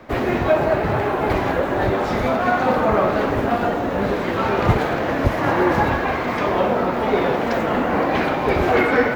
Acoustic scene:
crowded indoor